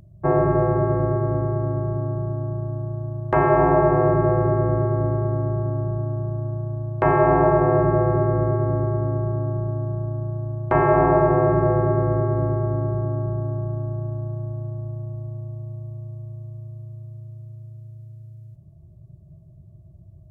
made with vst instruments
metallic, clang, ding, ting, clock, church, ringing, hit, church-bell